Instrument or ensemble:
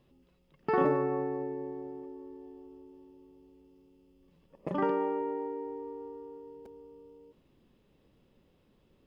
electric guitar